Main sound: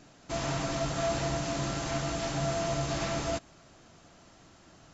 valve